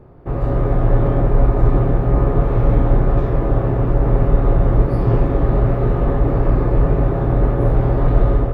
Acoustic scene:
elevator